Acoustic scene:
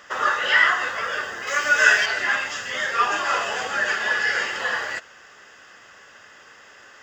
crowded indoor